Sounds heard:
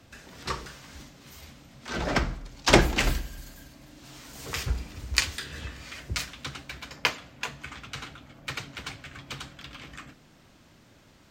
keyboard typing, window open close